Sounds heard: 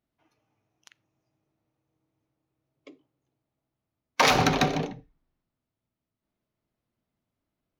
door open close